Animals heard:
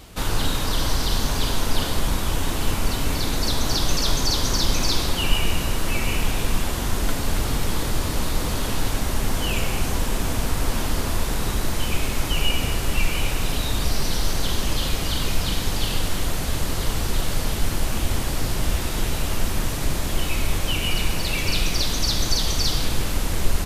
American Robin, Black-throated Blue Warbler, Ovenbird, Veery